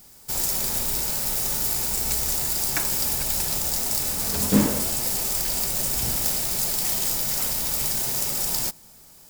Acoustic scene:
restaurant